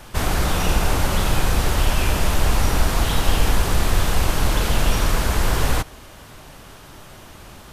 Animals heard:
Red-eyed Vireo